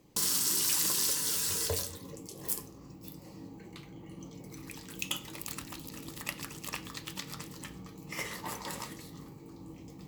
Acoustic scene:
restroom